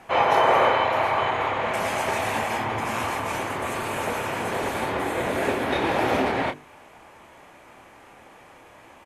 the start sound of an Engine of the 218-Diesel Train.
i recorded it with the sony mz710 Mini disk recorder and the sony ecm907 microphone.
recorded by "Tonstudio Das-Ohr"